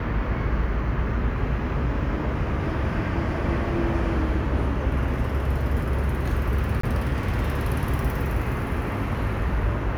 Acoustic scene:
residential area